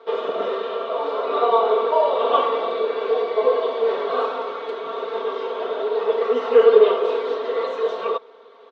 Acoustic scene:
subway station